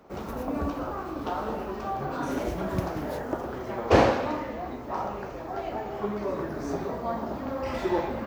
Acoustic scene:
crowded indoor